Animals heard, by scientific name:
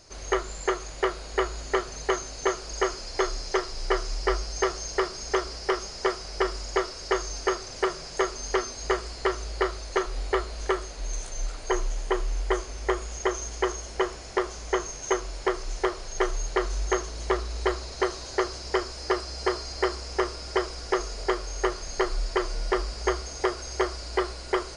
Boana faber